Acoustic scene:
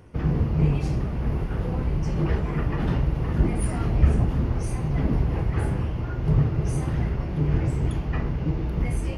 subway